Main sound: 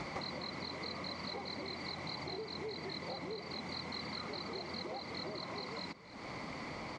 cow moo